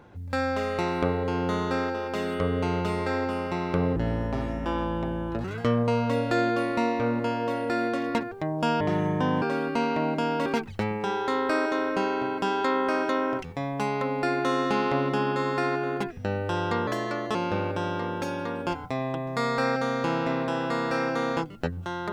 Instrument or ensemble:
acoustic guitar